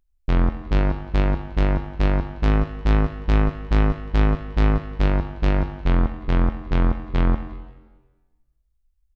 Tr4cker trance bass 2
bmp, hard, 150, now, 2, arp, hardtrance, beat, bass, trance